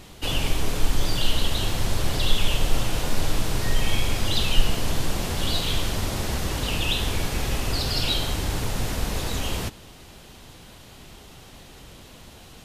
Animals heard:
Red-eyed Vireo, Wood Thrush